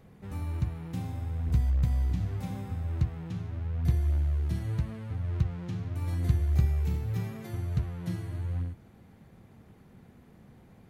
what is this
BACKGROUND MUSIC for your project
Try out this loop! has a catchy vibe to it. I hope it works for you1 I made it using a Casio ctk-6250.
credit
"Background music from Nicholas The Octopus Camarena"
Nicholas "The Octopus" Camarena
camarena, loops, listen, nicholas, loop, theme, octopus, element, free, sampling, roytal, instrument, background, instrumental, music